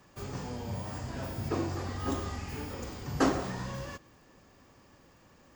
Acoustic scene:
cafe